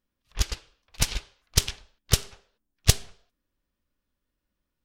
Unfolding a piece of computer paper quickly in front of a Samson Meteor USB microphone.